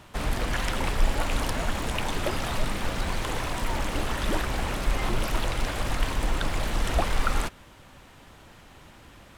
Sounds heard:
stream, water